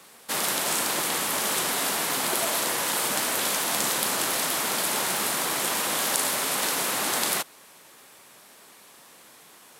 BRUNIER Lucas 2016 2017 pluieloop
I recorded on my balcony the rain in my street. After, on Fl Stduio, i made a loop with automation envelope for keep an constancy.
C’est un groupe nodal continu pouvant être utilisé en loop. Le timbre harmonique est brillant.
Il y’a plusieurs couches de sons. Un bruit en fond continue et devant des bruits scintillants plus impulsifs.
Il n’y a pas vraiment de dynamise dans ce son, son intensité est la même tout le long.
Le son, a été compressé et un équaliseur a été utilisé pour amplifié les hautes fréquences afin de pouvoir mieux ressentir le timbre cassant et croustillant.